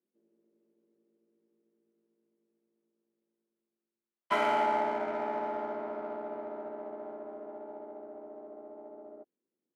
Detunned Piano Five Samples
Five untunned keys of real broken piano
tuned, keys, film, horror, madness, abnormal, pumping, piano, fear, not, mystical, strings, death, otherworldly, mystic, upset